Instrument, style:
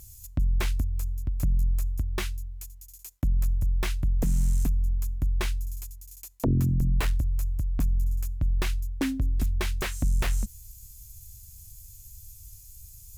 drum kit, hiphop